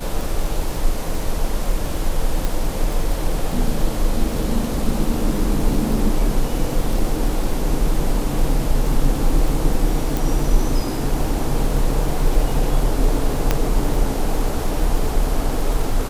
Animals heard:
Black-throated Green Warbler